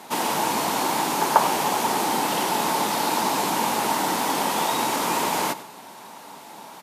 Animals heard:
Eastern Wood pewee, White-breasted Nuthatch